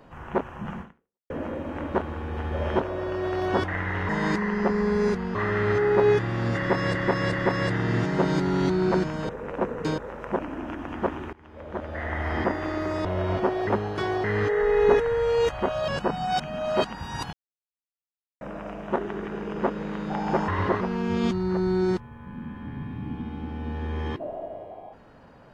This is maybe what the heart of the universe would sound like.
Made with Grain Science app, edited with WavePad.
heartbeat, universe